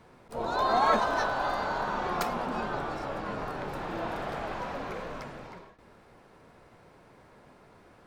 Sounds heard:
crowd, human group actions